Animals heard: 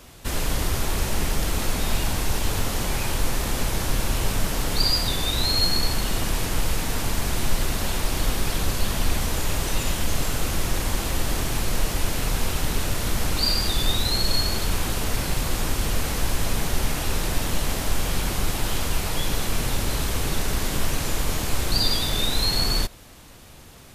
Blackburnian Warbler, Blue-headed Vireo, Eastern Wood pewee, Ovenbird